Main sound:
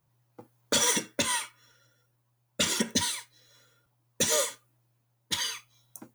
cough